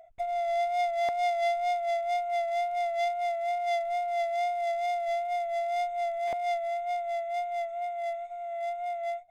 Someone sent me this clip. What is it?
long tone vibrato pan pipe F2
pan, pipe, f2